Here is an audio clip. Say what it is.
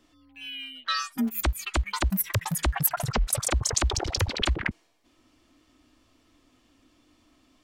I collect all kinds of great glitch stuff, usually form odd artifacts I find in my recordings. Glitch Beats and Sound effects are awesome. I love this stuff.